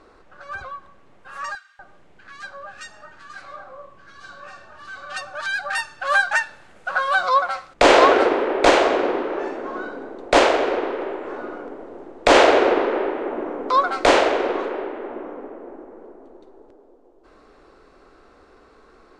Goose Hunt
A sound I put together for a show I'm assistant directing. I thought it may be helpful to upload it so others could use it as well.